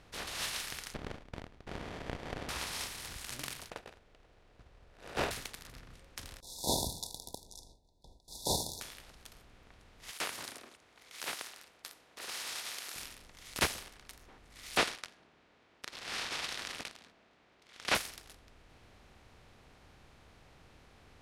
Dropping some seashells into a plastic bag. Recorded in a small room using Zoom's H1
plastic-bag, sea-shell, Foley